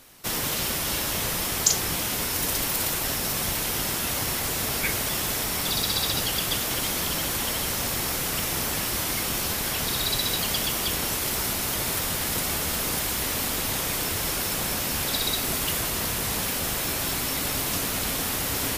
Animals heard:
Mariqua Sunbird, Red-faced Crombec